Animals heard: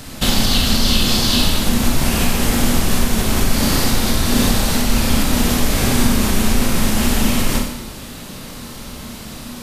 Eastern Wood pewee, Ovenbird, Pine Warbler